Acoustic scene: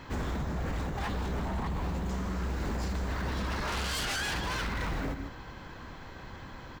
park